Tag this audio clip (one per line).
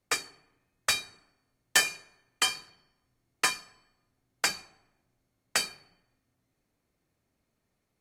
pipe
bang